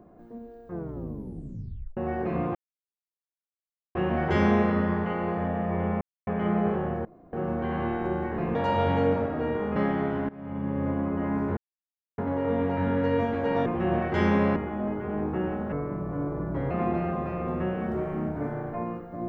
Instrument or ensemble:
solo piano